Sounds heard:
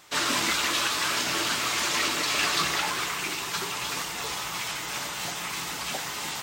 running water, toilet flushing